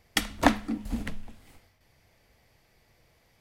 kitchen drum percussion jar tap sound hit
drum, hit, jar, kitchen, percussion, sound, tap